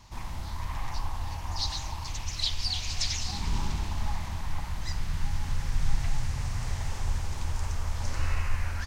Saturday morning birds
Recorded early a Saturday morning. There's a lot of birds, but if you listen closely you can hear a lot of geese on a nearby field, breaking up. There's a couple of fly overs, and some birds arguing every now and again.
Recorded with a TSM PR1 portable digital recorder, with external stereo microphones. Edited in Audacity 1.3.5-beta
birds, morning, fieldrecording, geese